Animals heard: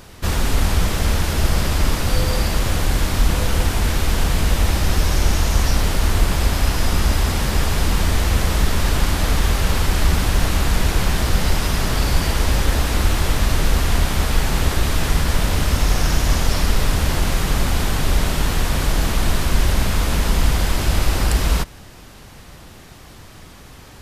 Black-throated Green Warbler, Dark-eyed Junco, Mourning Dove, Northern Parula